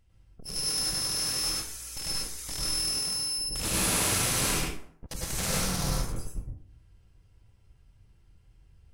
You take a game that you can put in standby (ie Golden Sun) and remove the cartridge then take it out of standby.